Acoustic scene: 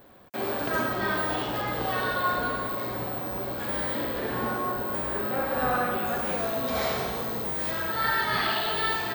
cafe